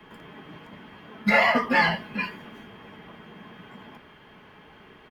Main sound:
cough